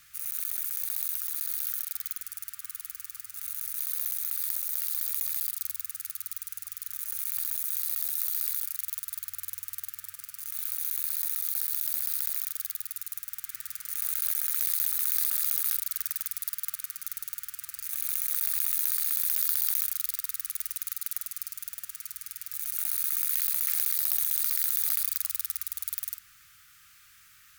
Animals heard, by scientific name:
Conocephalus dorsalis